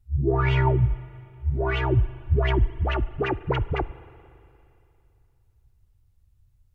A thick, rich, chorused bass tone with accelerating filter cutoff modulation from an original analog Korg Polysix synth.